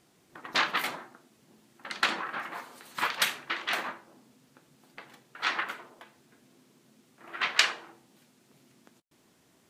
Paper Flap
Waving a piece of paper around.
newspaper, paper, book, flap, page, flip, magazine, turn